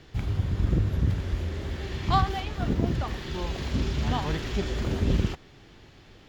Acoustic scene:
street